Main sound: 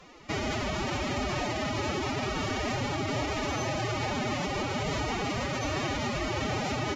fan